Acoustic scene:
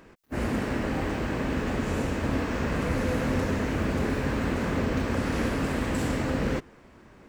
subway station